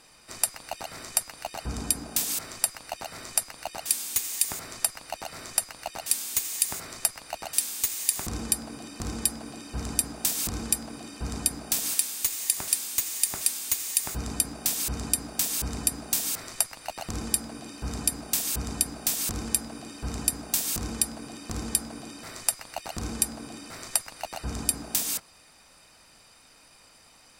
pd auto remix
Pure data patch.
This is a procedural remix of a track by drielnox.
data, pd, pure, remix